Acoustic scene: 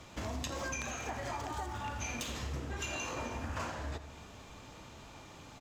crowded indoor